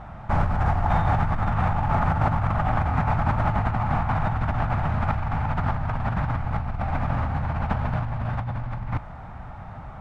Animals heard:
Blue Jay